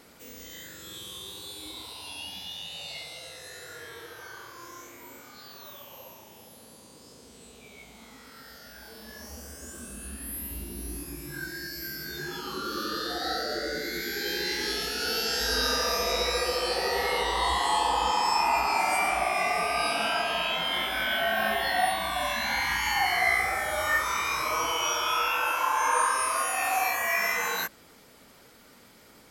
Fun with Bitmaps & Waves! Sweet little program that converts bitmap photos into sound! Added some reverb and stereo affects in Ableton.
bitmaps-and-waves, ambiance, ambient, background, atmosphere, trees, ambience, image-to-sound, soundscape, electronic, sci-fi